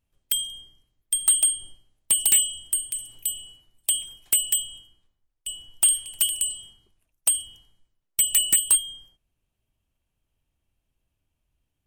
small bell
bell, small, windchimes